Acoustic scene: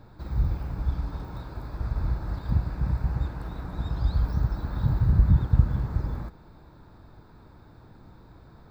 park